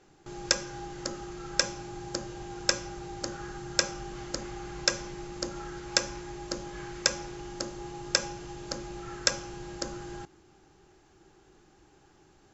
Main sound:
valve